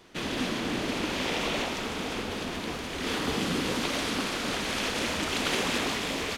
Voimakkaat meren aallot loiskivat kallioilla Suomenlinnassa.
Paikka/Place: Suomi / Finland / Helsinki, Suomenlinna
Aika/Date: 10.09.1971